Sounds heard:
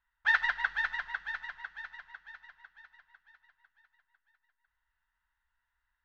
bird vocalization and bird call and bird song, bird, wild animals, animal